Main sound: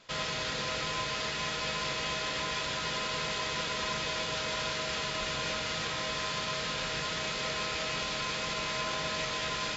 pump